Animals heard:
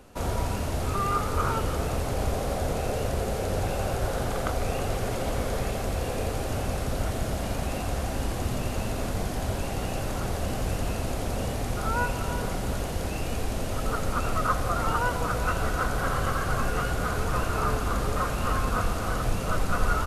Canada Goose